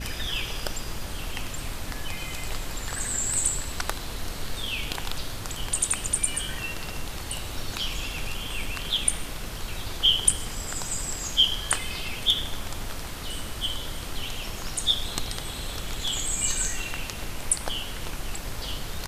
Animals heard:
Bay-breasted Warbler, Rose-breasted Grosbeak, Unknown Mammal, Veery, Wood Thrush, Yellow-rumped Warbler